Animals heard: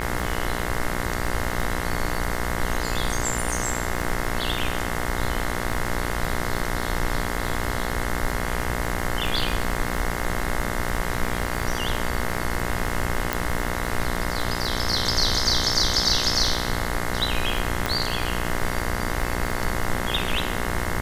Black-and-white Warbler, Black-throated Green Warbler, Ovenbird, Red-eyed Vireo